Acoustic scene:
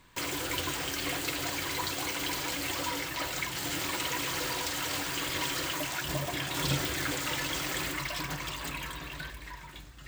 kitchen